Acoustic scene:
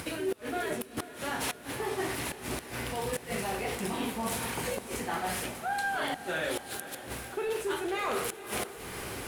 crowded indoor